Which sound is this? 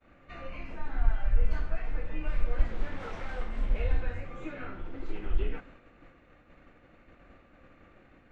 02TOMA 1 Tunel Calle 9 con 10 MAQUINAS Transmisión de tv Jorge Díaz
Sonido de máquinas, televisor de fondo. Trabajo realizado por el proyecto SIAS. Este trabajo se realizó con los estudiantes de Maestría en arte sonoro durante el módulo Paisaje sonoro.
Los registros sonoros fueron registrados por Jorge Díaz, Freddy guerra, Camilo Castiblanco y Lil Letona.
Mayo de 2019
objetos-sonoros, soundobject, paisaje-sonoro, soundscape